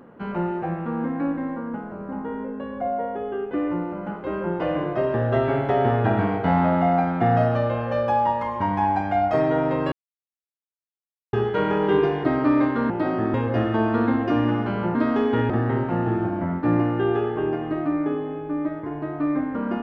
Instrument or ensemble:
solo piano